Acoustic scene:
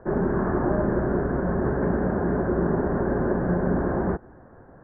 subway